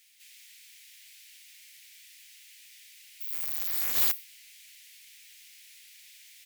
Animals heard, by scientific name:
Poecilimon artedentatus